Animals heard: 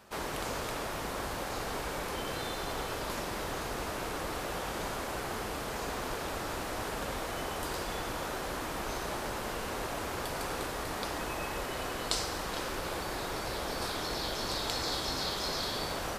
Hermit Thrush, Ovenbird